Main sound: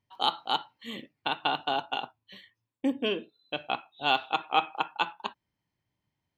laughter